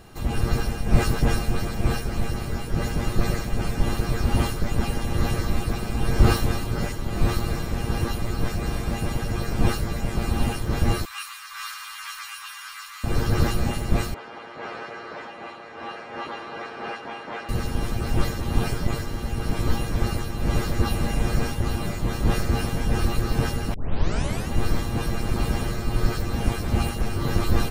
1.This sample is part of the "Noise Garden" sample pack. 2 minutes of pure ambient droning noisescape. Nice bubbling harmonic noise.